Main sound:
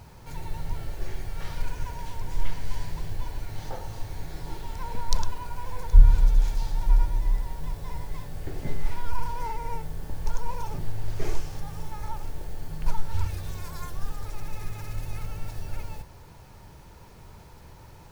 mosquito